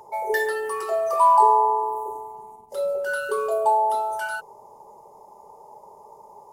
Musicbox: hilltop ceylon morning
This is full sequence of music-box in tea can with screweing up(?) until full stop.
It's gift-set of tin box with tea and onboard music box. First i'm winding up music box, put box on the table, then it plays until full stop.
Then it was slightly edited with Audacity - tiny noise reduction and equalisation (boost frequencies below ~400 Hz, lowered frequencies higher than ~2500 Hz).
mechanical-instrument, mechanism, music-box, musicbox, tea